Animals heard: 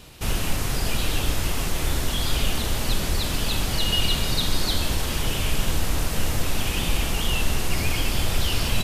Black-throated Green Warbler, Hermit Thrush, Ovenbird, Scarlet Tanager